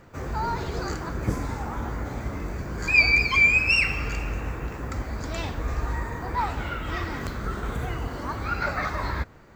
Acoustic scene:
park